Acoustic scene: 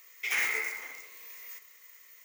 elevator